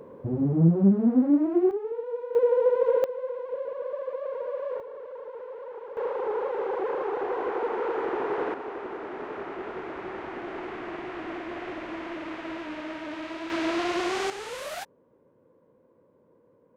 syn whoosh abrupt end 03
A buildup Whoosh!